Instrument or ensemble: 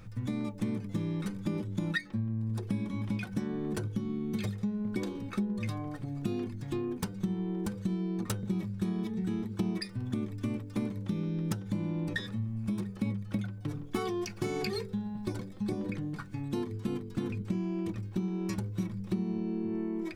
acoustic guitar